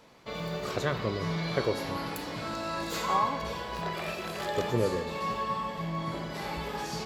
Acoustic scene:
cafe